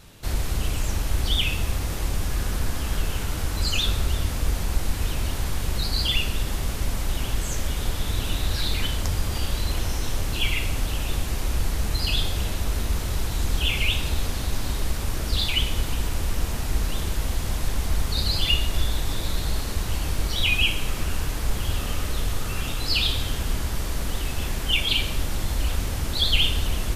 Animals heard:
American Robin, Black-throated Blue Warbler, Black-throated Green Warbler, Ovenbird, Red-eyed Vireo